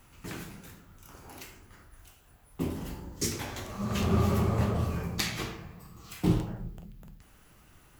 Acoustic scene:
elevator